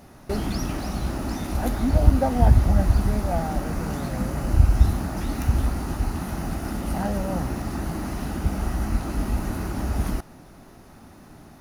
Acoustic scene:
park